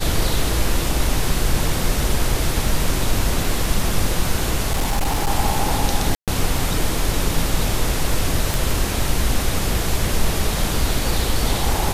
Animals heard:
Hairy Woodpecker, Ovenbird, Red Crossbill